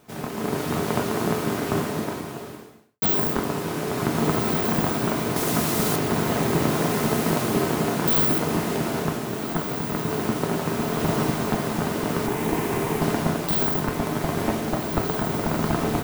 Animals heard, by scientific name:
Isophya modestior